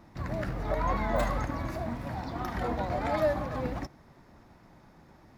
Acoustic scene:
park